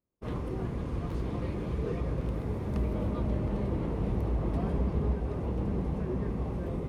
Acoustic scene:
subway